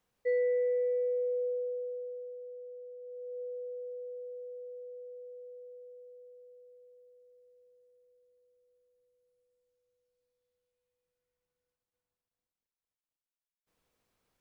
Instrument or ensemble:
vibraphone